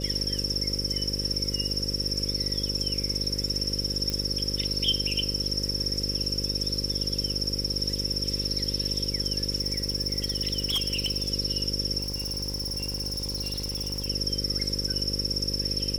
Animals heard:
Common Bulbul